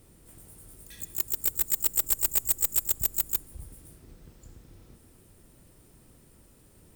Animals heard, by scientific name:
Pholidoptera macedonica